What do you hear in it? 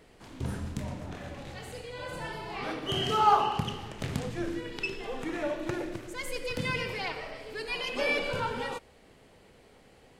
Queneau Basket 05
cour de sport jeu de basket dans un gymnase
basketball, game, gymnase, people, sport